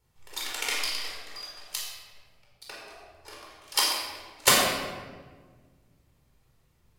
Nerf Sledgefire reload
A Nerf Sledgefire being reloaded. This includes the barrel breaking open, the empty clip bouncing in place, the new clip being inserted, and the action being closed back up.
The recording clipped a little bit at the end, but it's barely noticeable, and the higher gain makes it a lot nicer overall.
reload, nerf, gun, blaster